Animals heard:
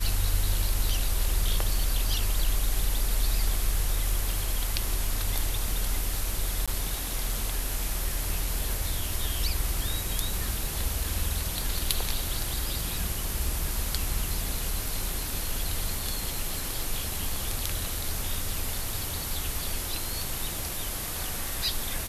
Eurasian Skylark, Hawaii Amakihi